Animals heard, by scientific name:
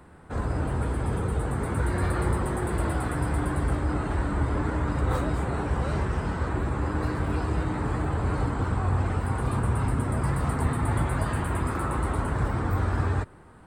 Microcentrum rhombifolium